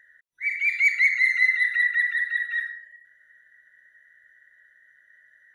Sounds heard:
bird vocalization and bird call and bird song, bird, wild animals, animal